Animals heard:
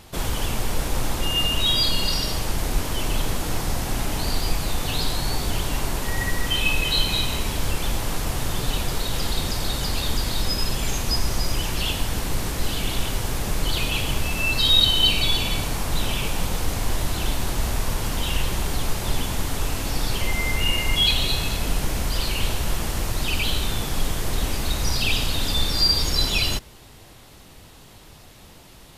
Eastern Wood pewee, Hermit Thrush, Ovenbird, Red-eyed Vireo